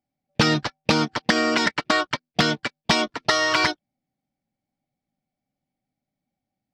Some clean, minor, rhythmic riff on stratocaster guitar. Recorded using Line6 Pod XT Live.